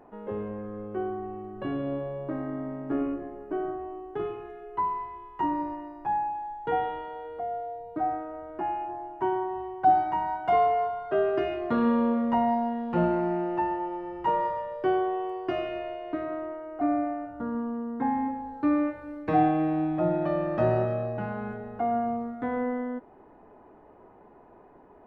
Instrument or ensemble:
solo piano